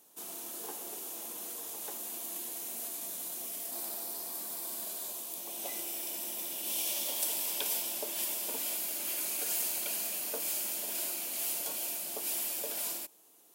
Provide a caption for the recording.
Vegetarian restaurant kitchen
Field Recording for the Digital Audio Recording and Production Systems class at the University of Saint Joseph - Macao, China.
The Students conducting the recording session were: Moon Cheung; Coby Wong; Eva Chen; Phoebe Ng; Celia Long
steam, washing, field-recording, soundscape, shopping, cooking, mixer, macao, frying, microwave, kitchen, boiling